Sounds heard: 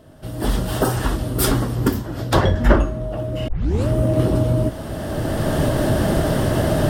bell ringing, footsteps